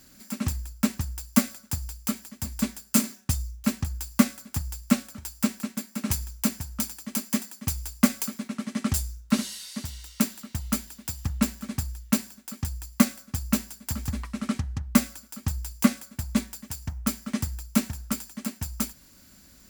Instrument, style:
drum kit, dance